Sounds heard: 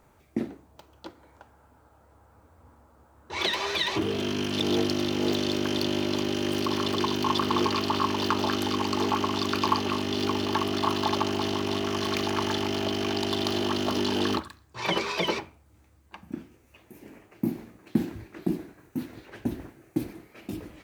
coffee machine, footsteps